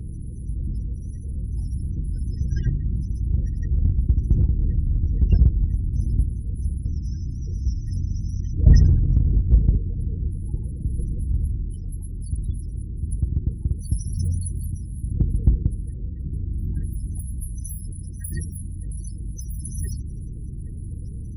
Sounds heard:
door open close, keychain